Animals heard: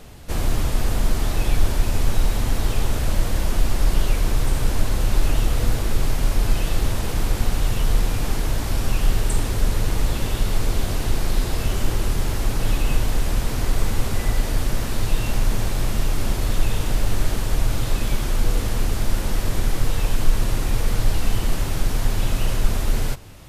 Red-eyed Vireo